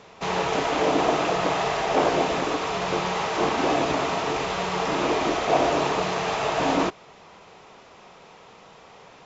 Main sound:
pump